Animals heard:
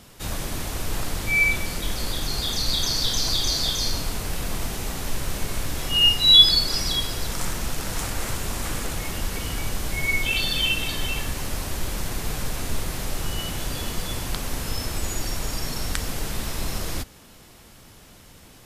Hermit Thrush, Ovenbird, Yellow-rumped Warbler